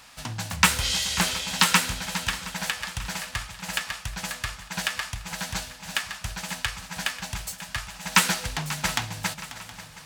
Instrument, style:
drum kit, latin